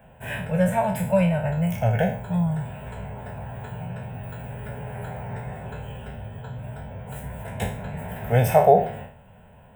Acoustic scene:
car